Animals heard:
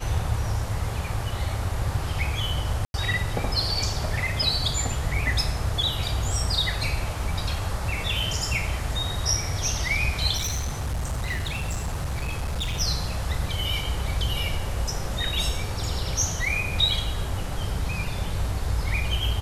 Eastern Towhee, Gray Catbird